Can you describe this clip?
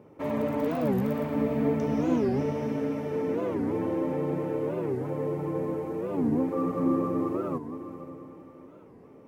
A little atmospheric track that I made using NI Massive, Ableton Live and processed ASMR samples.
Ambient, Dark, Cinematic, Atmospheric